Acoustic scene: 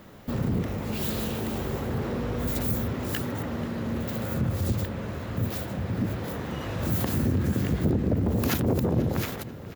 residential area